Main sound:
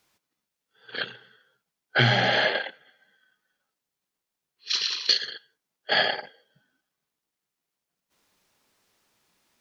sigh